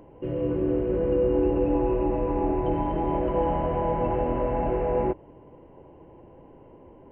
This pad sound was made with Reason and is very soothing with some weird twinkly sounds off in the distance.